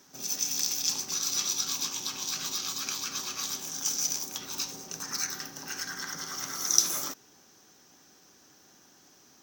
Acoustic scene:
restroom